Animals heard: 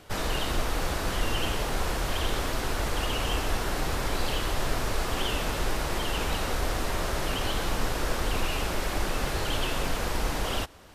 Red-eyed Vireo